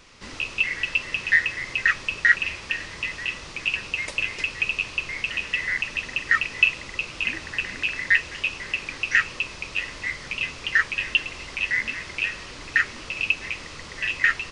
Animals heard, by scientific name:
Boana bischoffi, Leptodactylus latrans, Sphaenorhynchus surdus